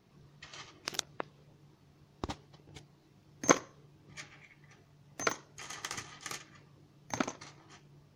Me searching screws from box.
box, plastic, Screws, searching